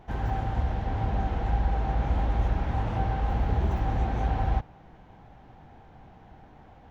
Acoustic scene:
car